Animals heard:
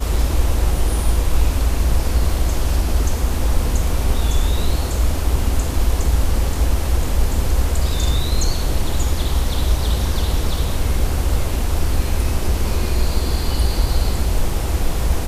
Eastern Wood pewee, Ovenbird, Pine Warbler